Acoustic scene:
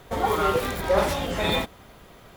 crowded indoor